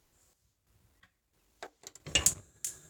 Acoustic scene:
kitchen